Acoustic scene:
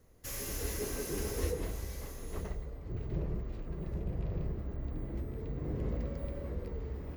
bus